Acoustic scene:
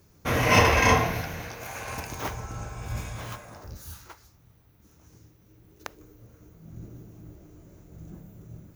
elevator